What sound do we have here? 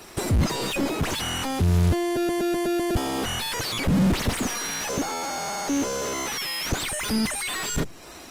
Glitch sound fx.